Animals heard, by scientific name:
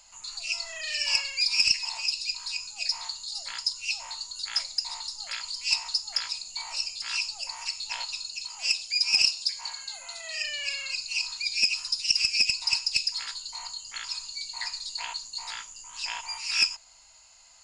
Dendropsophus minutus, Dendropsophus nanus, Leptodactylus elenae, Physalaemus albonotatus, Physalaemus cuvieri, Pithecopus azureus, Scinax fuscovarius